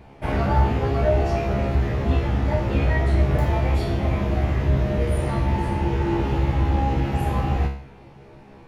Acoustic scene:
subway